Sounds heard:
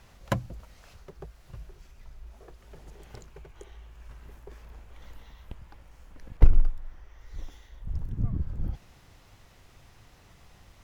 wind